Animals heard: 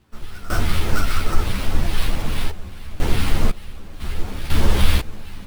American Crow